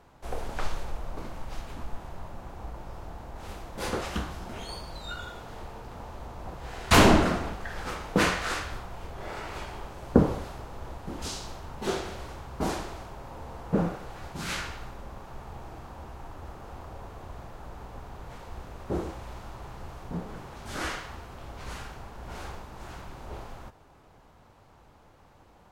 room tone campground bathroom with heavy distant highway +guy comes in, uses toilet and leaves wood stall doors open close roomy
distant, haze, tone, campground, highway, hum, room